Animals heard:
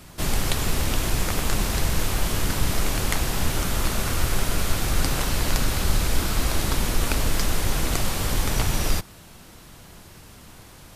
Black-throated Green Warbler